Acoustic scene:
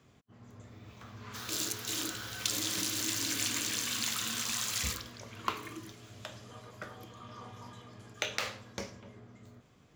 restroom